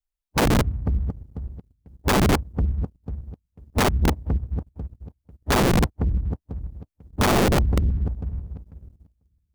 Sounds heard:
thump and thud